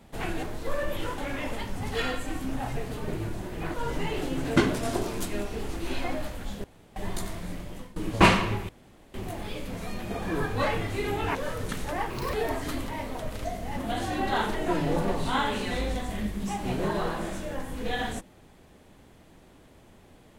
moulay idriss people1
People talking in Moulay Idriss, Morocco